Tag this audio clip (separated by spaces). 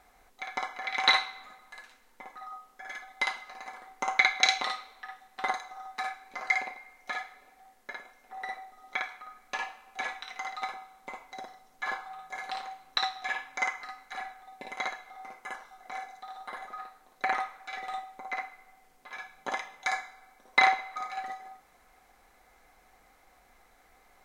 block blocks clink clonk wooden